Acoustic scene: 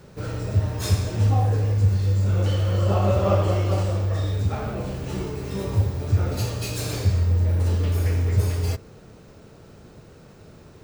cafe